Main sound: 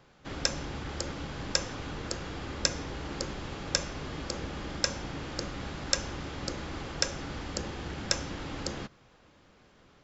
valve